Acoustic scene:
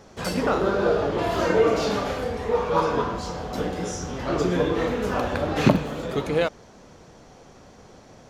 restaurant